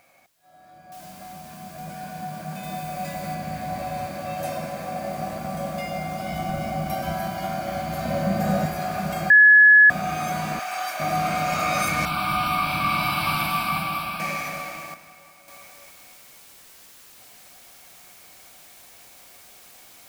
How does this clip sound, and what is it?
Scary Hits & Risers 004
scary, freaky, sounddesign, movie, riser, sound, fx, hit, hollywood, effect, cluster, soundeffect, horror